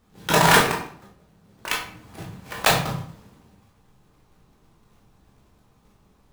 A garden gate bolt being slid open and closed. Recorded using a Zoom H4N. Very little atmosphere noise.